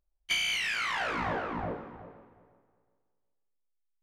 A scifi raygun from an earlier time.
Inspired by BBC radiophonic workshop effects - this was generated by SoundForge FM synthesis and assorted effects.
electronic, raygun, soundeffect, synth